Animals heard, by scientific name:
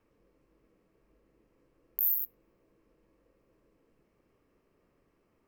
Isophya plevnensis